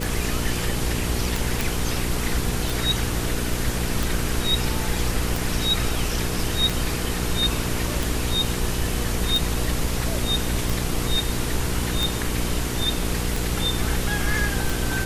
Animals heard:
Pygmy Batis